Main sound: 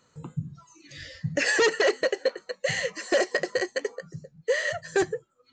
laughter